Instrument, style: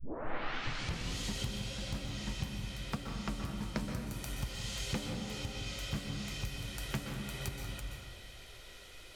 drum kit, rock